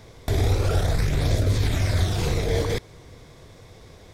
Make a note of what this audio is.
rocket fly
game, games, sounds, video